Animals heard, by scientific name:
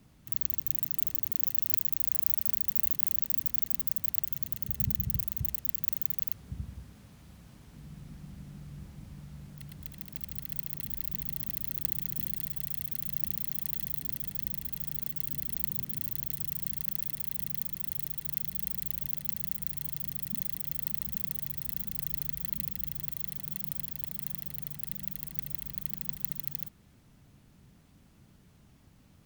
Odontura glabricauda